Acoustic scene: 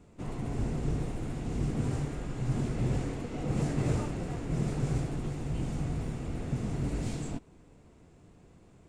subway